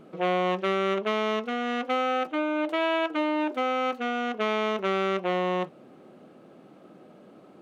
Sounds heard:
wind instrument and woodwind instrument, musical instrument, music